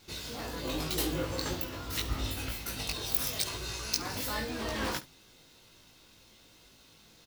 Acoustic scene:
restaurant